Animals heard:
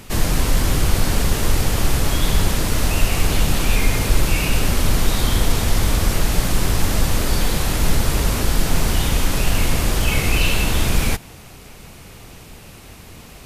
American Robin, Blue-headed Vireo